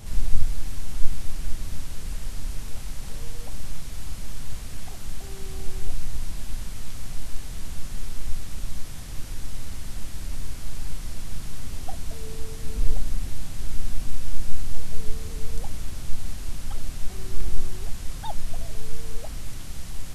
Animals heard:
Hawaiian Petrel